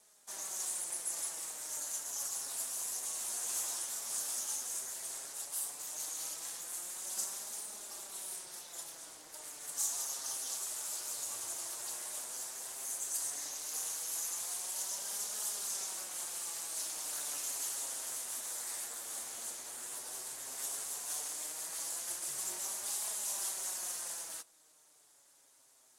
Texture of screeching bats, recorded in a cave on Ba Be lake, Vietnam. Clean apart from some human voices at times. Recorded by Mathias Rossignol, december 2014.